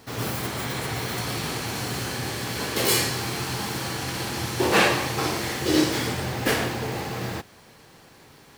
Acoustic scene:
restaurant